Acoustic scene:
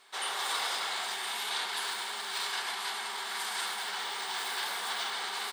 subway